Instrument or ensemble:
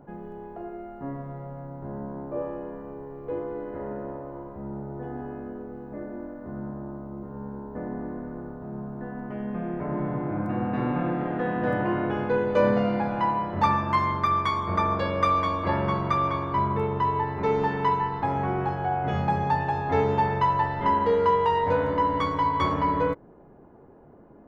solo piano